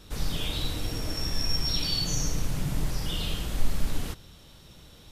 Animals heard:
Black-throated Green Warbler, Eastern Wood pewee, Red-eyed Vireo